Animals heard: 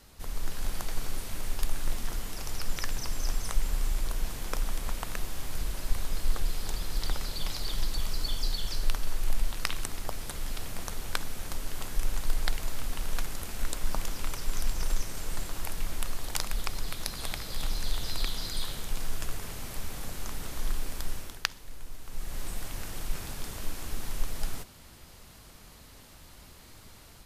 Black-throated Green Warbler, Blackburnian Warbler, Ovenbird